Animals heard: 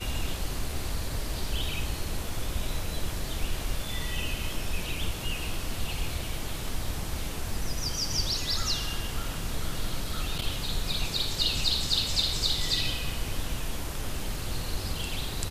Chestnut-sided Warbler, Eastern Wood pewee, Ovenbird, Pine Warbler, Red-eyed Vireo, Wood Thrush